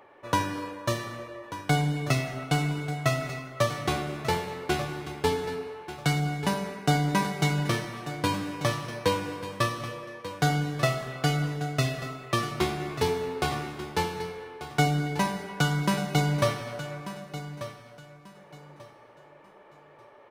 City Wind Synth Loop 1
Wide wandering synth melody made with FM synthesis.
[BPM: 110]
[Key: G minor]
110, 110-bpm, City, City-Wind, FM, FM-Synthesis, Frequency-modulation, G, Loop, Synth, Synth-Loop, Wind, bass, bpm, electronic, g-minor, harmonic, hybrid, key, key-of-g, minor, operator, rich, rich-timbre, stereo, thick, wide